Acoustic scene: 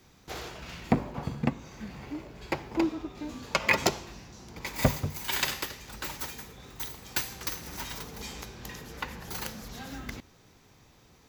restaurant